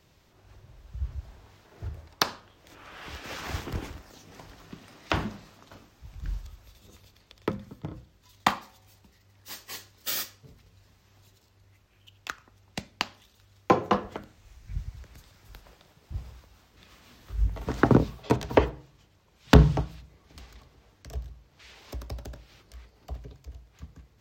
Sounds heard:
footsteps, keyboard typing, light switch